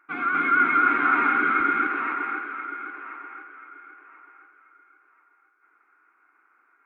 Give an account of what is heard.
Filtered Ah
Short filtered vocal by female with some panned delay
lofi, fx, female